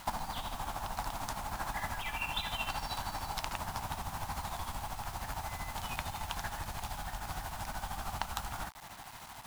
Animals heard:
Blue-headed Vireo, Hermit Thrush, Swainson's Thrush